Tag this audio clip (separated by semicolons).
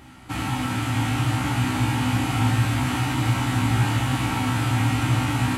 boiler; industrial; machinery